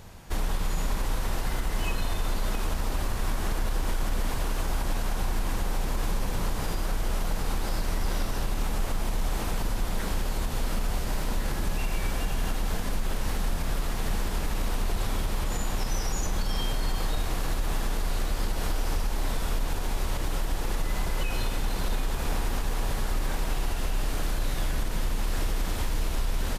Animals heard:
Brown Creeper, Hermit Thrush, Northern Parula